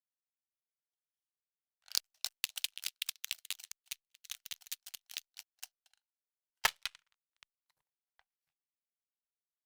Cachos y dados
The sounds of dices in a leather cup
cacho, dices